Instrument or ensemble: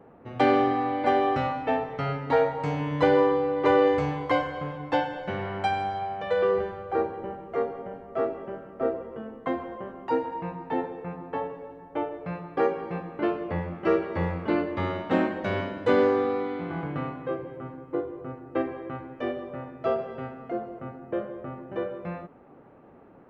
solo piano